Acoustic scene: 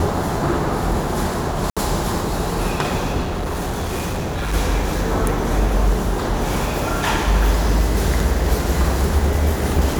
subway station